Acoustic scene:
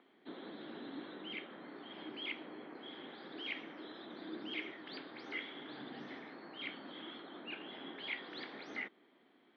park